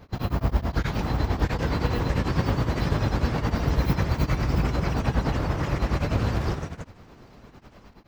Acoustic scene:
park